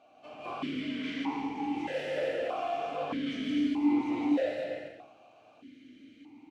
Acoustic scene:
restaurant